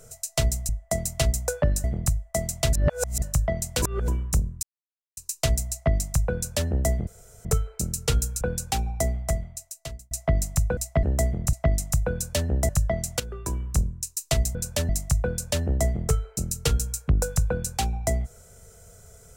I made a beat that was good enough to be released here, but not interesting enough to make any it into a song. Or maybe it is?
Use this song however you want!